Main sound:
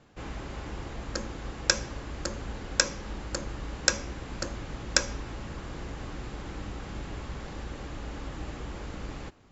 valve